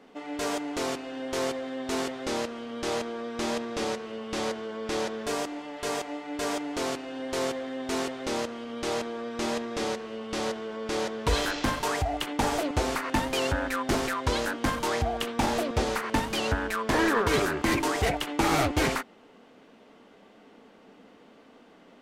Goofy Type Beat
Just a goofy little song